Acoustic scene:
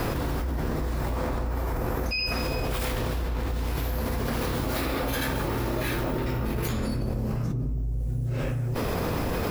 elevator